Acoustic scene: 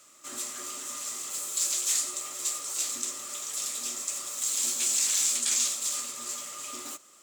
restroom